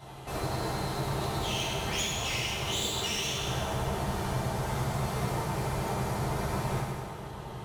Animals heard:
Scarlet Tanager